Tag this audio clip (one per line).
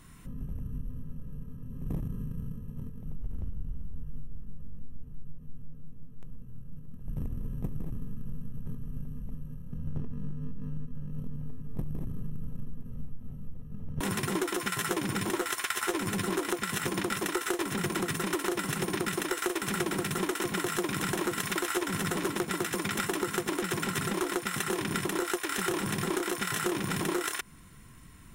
synth
synthetic
digital
sliced
synthesis
synthesizer